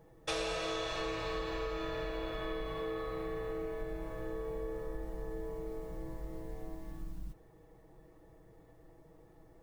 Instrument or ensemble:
clash cymbals